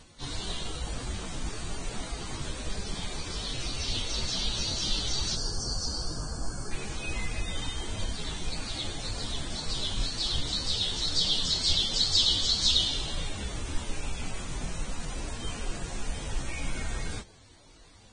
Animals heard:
Ovenbird, Wood Thrush